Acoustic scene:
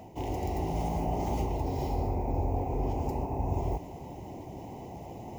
car